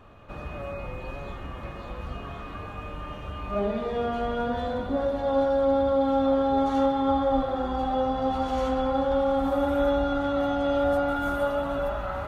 Muezzin or Muazzin - prayer call in Arabic - Jaffa, Israel
Call for prayer in the city of Jaffa, Israel. The muezzin or muazzin is played from loudspeakers in Muslim mosques around the city and can be heard during the day. Recorded with an iPhone.